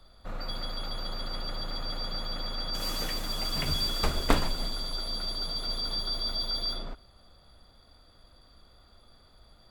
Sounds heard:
bus, alarm, motor vehicle (road), vehicle